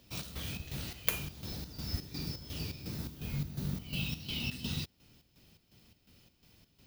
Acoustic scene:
park